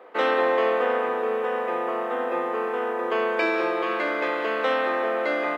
Marianna Piano Melody
Piano melody for my Grandmother.
easy, sad, slow, marianna, piano